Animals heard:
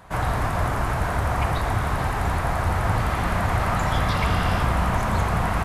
Red-winged Blackbird, unidentified bird